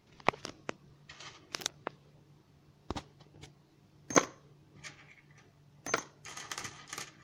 Me searching screws from box.
box, plastic, Screws, searching